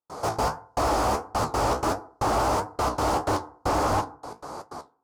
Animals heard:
Belted Kingfisher